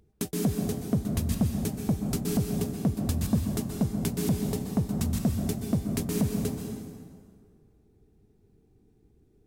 Drums loop Massive 120BPM-05
120bpm, drums, loop